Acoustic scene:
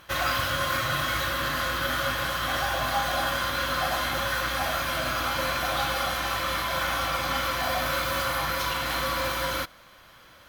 restroom